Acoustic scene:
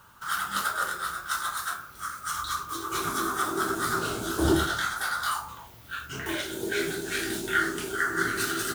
restroom